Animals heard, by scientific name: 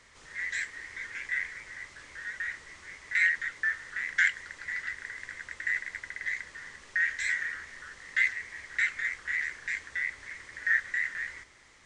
Boana bischoffi